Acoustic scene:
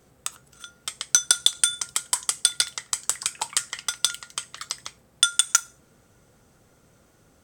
kitchen